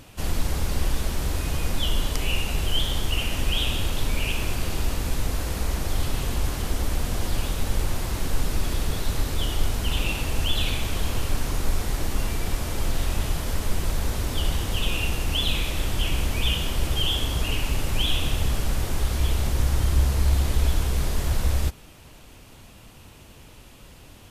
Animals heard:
Scarlet Tanager